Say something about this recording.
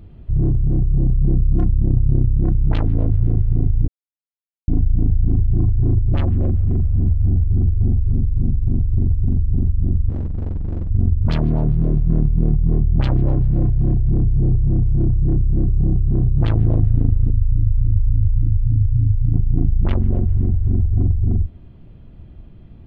time night mares bass
70, 140, neurofunk, wobble, techno, bass, psytrance, breaks, dubstep